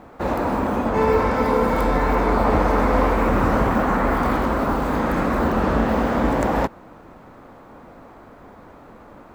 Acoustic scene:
cafe